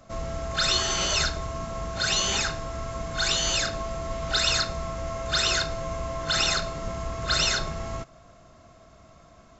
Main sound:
slide rail